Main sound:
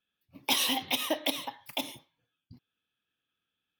cough